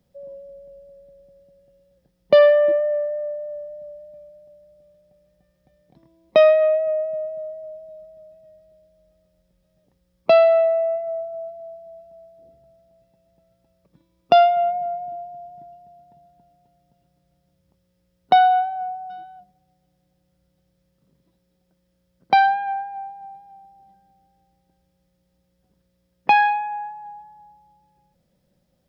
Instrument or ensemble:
electric guitar